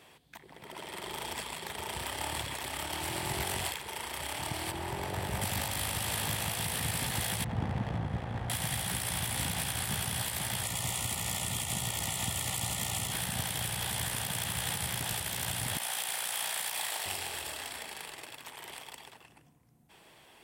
Engine Rev
A very cool revving sound that could be a car, a machine, a chainsaw, or whatever your heart wants it to be!
rev, cool, electric, revving, vehichle, motor, car